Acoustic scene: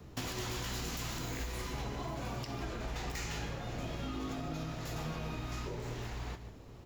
cafe